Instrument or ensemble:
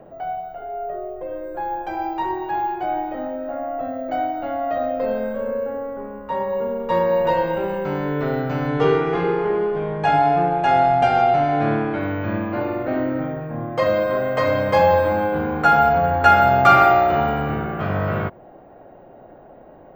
solo piano